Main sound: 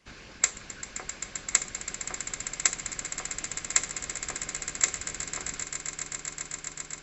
valve